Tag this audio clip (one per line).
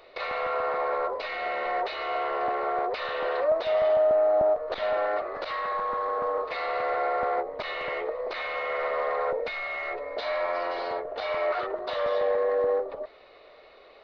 lo-fi
guitar